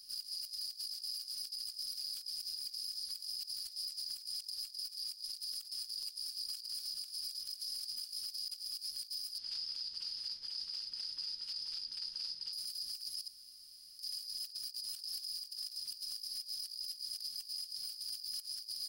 Stereo (large diaphragm condenser (SCM900) and dynamic (SM58) with slight phase adjustment. 122 bpm with tempo embedded with file from Presonus Studio One.